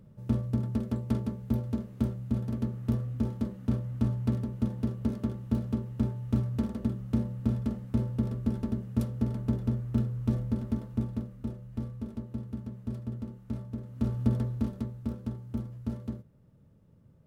Water drops in metal sink
Recording of water drops in a metal sink. The timbre changes from moving the mic around.
drop, metal, sink, Water